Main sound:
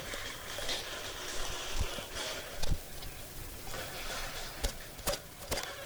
mosquito